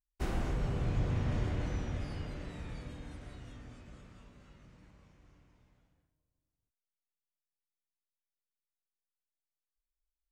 A dramatic suspense cue for action,fantasy,science fiction, or cartoon